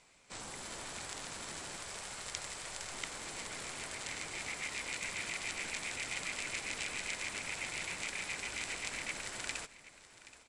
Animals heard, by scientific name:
Platycleis intermedia